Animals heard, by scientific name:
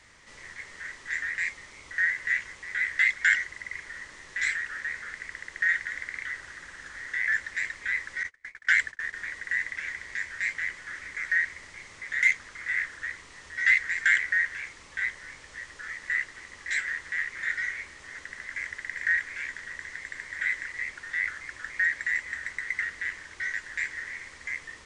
Boana bischoffi